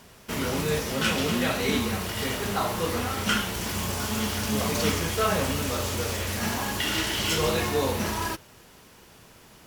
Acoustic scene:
cafe